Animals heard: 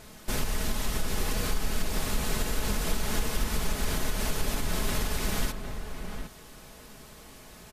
Black-throated Green Warbler